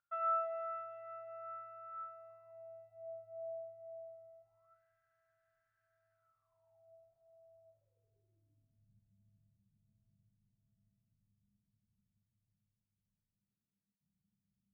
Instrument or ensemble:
grand piano